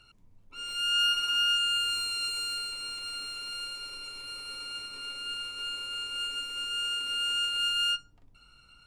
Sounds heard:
bowed string instrument, musical instrument, music